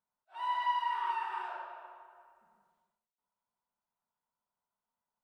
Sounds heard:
screaming, human voice